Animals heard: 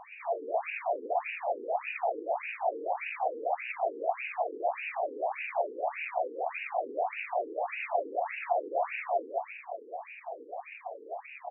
Blue-headed Vireo